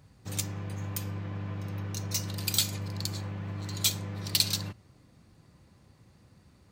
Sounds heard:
cutlery dishes, microwave